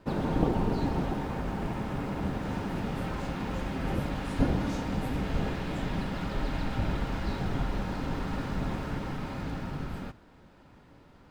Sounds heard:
thunder, thunderstorm